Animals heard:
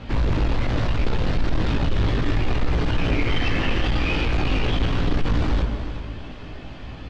Red-eyed Vireo, Rose-breasted Grosbeak, Wood Thrush